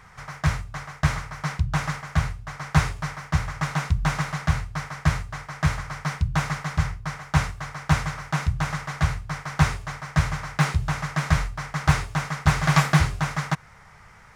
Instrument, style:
drum kit, rock